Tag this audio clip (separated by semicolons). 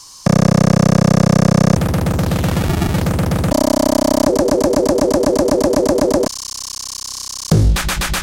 droid; artificial; error; cyborg; machine; game; drum; command; art; system; space; rgb; experiment; robotic; console; spaceship; bit; virus; robot; computer; failure; android; Glitch; databending